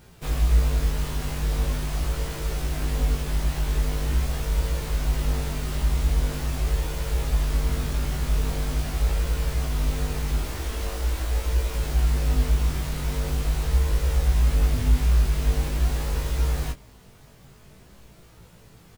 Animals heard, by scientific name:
Chorthippus dichrous